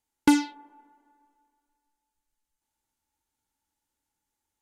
MOOG LEAD D
moog minitaur lead roland space echo
echo, lead, minitaur, moog, roland, space